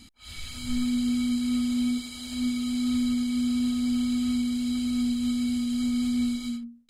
Blowing over the opening of a glass bottle.